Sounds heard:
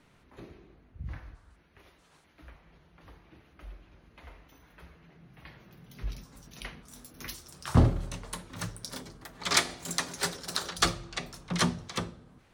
door open close, footsteps, keychain